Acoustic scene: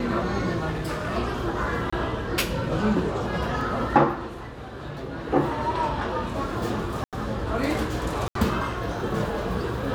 cafe